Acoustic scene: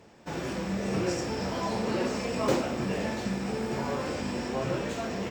cafe